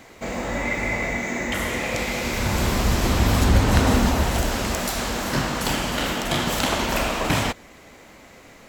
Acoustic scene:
subway station